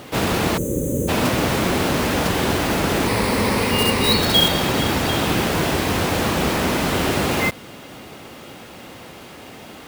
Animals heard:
Hermit Thrush